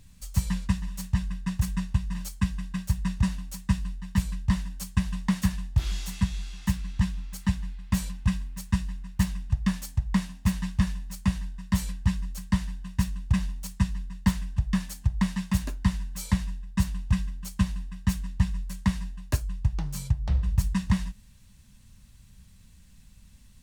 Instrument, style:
drum kit, latin